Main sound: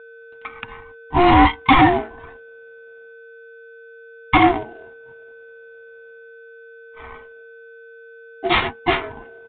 cough